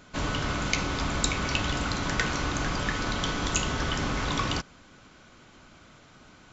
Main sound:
pump